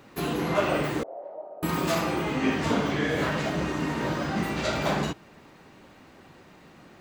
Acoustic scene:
restaurant